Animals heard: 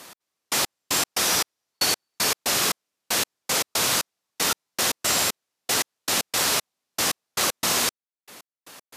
Black-throated Green Warbler, Brown Creeper